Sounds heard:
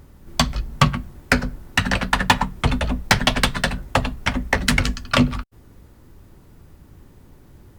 typing, domestic sounds and home sounds